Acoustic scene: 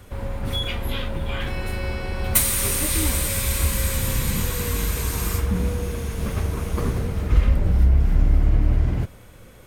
bus